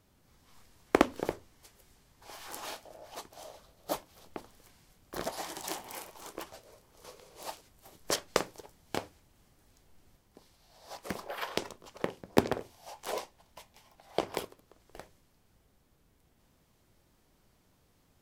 lino 09d highheels onoff
Putting high heels on/off on linoleum. Recorded with a ZOOM H2 in a basement of a house, normalized with Audacity.